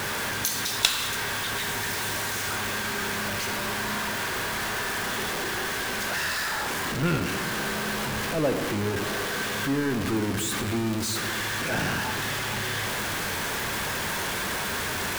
Opening can, drinking, and Male saying "I like Beer"
My buddy opens up a can, takes a drink or two, goes "ah" followed by "mm" and then says, "I like beer. Beer and boobs - the B's...Ah!" There is one other "B" he loves, but we shouldn't mention it here.
opening, refreshed, beer-can, tin, can, drink, bottle, beer, soda, s, drinking, male, coke, human, beverage, ah, mm, man, gulp, boobs, Mmm, B, voice, open, I-like-beer, aluminum-can